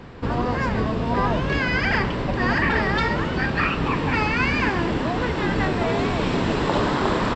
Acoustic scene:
residential area